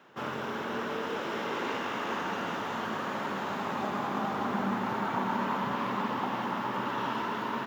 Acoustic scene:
street